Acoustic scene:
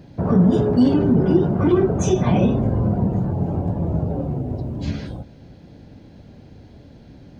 bus